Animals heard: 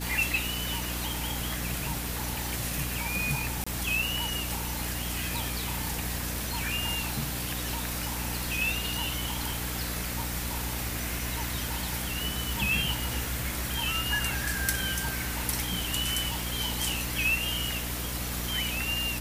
Blue-naped Mousebird